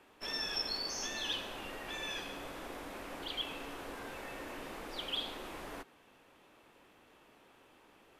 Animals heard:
Black-throated Green Warbler, Blue Jay, Red-eyed Vireo, Wood Thrush